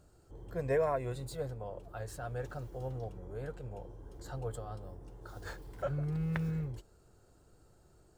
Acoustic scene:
car